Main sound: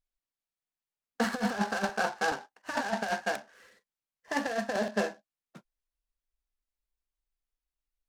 laughter